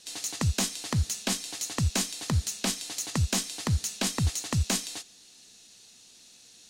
dnb beat 2 Normal 175
Typical drum'n'bass loop with punchy kick & snare with amen break in the back.
bass, break, beat, dnb, dance, drum, jungle, loop, processed, 2step